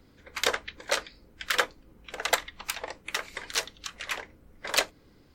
plastic toy dart gun hits
me moving parts of a dart gun around to make interesting sounds. recorded at my desk